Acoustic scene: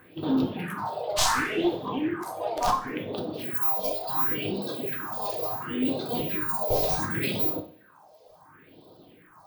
bus